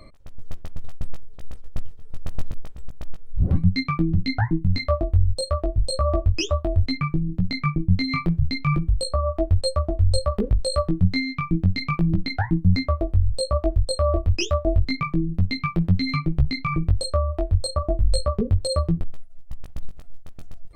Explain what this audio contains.
120bpm bleepy loop. Made on a Waldorf Q rack.